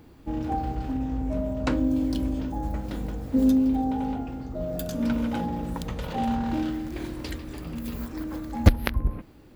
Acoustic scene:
restaurant